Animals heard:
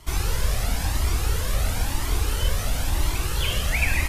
Black-headed Grosbeak, Orange-crowned Warbler